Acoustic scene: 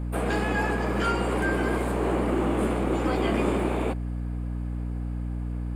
subway